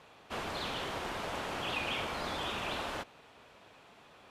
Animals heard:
Blue-headed Vireo, Red-eyed Vireo